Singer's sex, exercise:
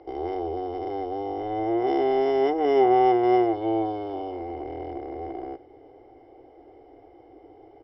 male, scales